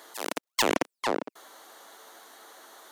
Randomly generated 8-Bit sound.
8-bit, arcade, chip, chiptune, lo-fi, retro, video-game